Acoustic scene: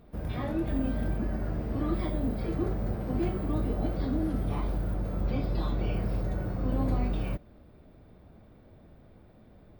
bus